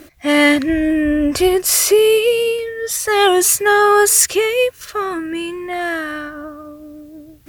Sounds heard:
female singing, human voice, singing